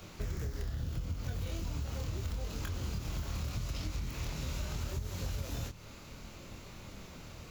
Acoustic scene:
residential area